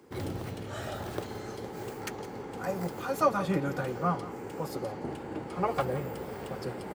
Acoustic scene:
car